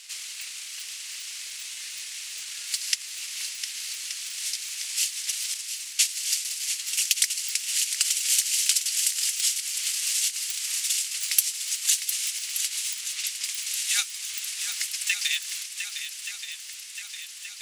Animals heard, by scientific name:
Cyrtaspis scutata